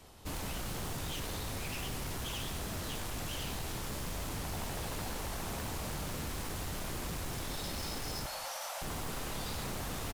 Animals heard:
Black-throated Green Warbler, Hermit Thrush, Pileated Woodpecker, Scarlet Tanager